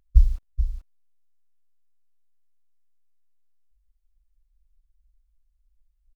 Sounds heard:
bass drum, drum, percussion, musical instrument, music